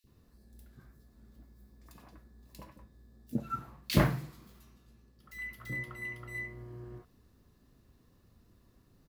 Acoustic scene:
kitchen